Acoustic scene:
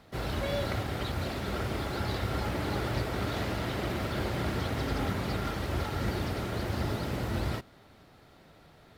residential area